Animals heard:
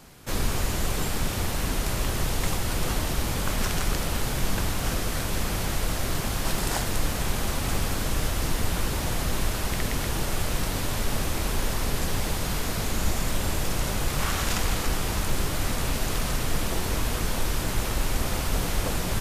Blackburnian Warbler